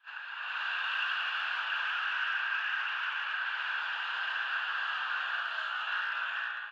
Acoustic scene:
street